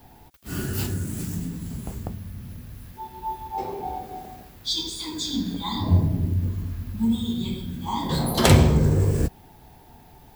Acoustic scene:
elevator